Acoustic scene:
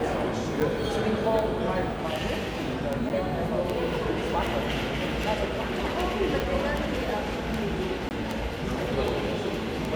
crowded indoor